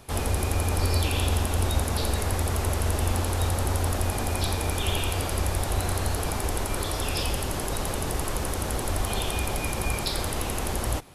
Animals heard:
Red-eyed Vireo, Scarlet Tanager, Tufted Titmouse